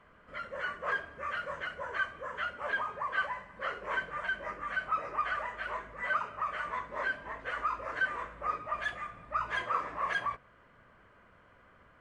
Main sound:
dog bark